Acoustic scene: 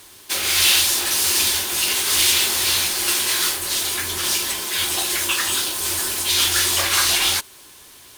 restroom